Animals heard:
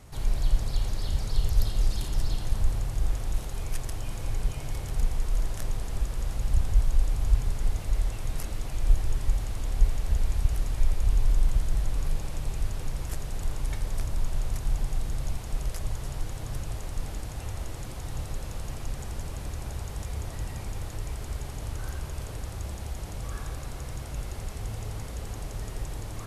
Ovenbird, Red-bellied Woodpecker